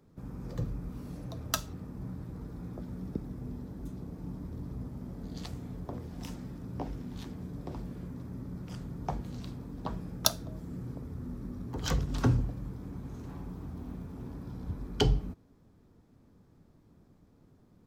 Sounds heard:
door open close, footsteps, light switch